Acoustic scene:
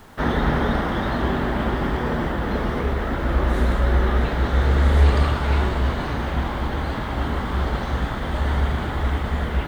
street